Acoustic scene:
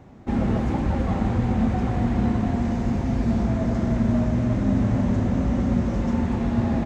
subway